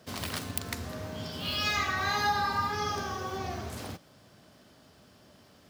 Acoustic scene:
cafe